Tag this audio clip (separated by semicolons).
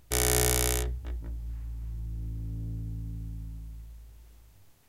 bass; creak; creaky; door; hinge; squeak; squeaky; wood; wooden